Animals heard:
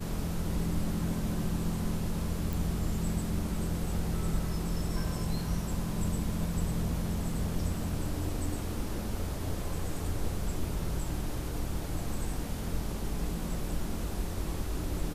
Black-throated Green Warbler, Golden-crowned Kinglet